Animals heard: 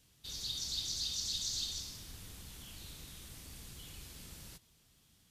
Ovenbird, Red-eyed Vireo